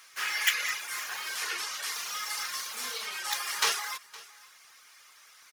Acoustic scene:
cafe